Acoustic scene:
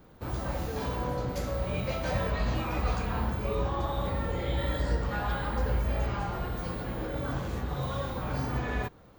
cafe